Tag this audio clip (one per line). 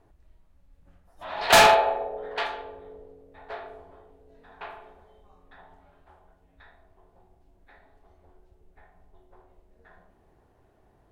Copper
cylinder
Imperial
sound
The